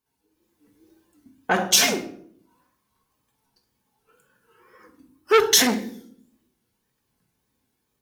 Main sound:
sneeze